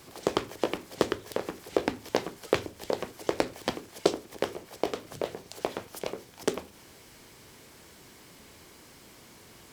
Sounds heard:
run